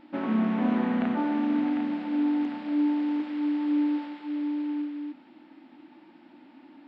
A piano with a lot of EQ and a synth with a lot of background vinyl. 80-bpm in 4/4.